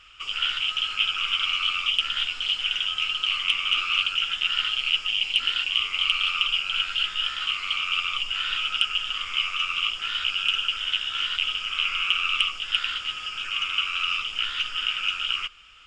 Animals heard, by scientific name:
Dendropsophus nahdereri, Scinax perereca, Sphaenorhynchus surdus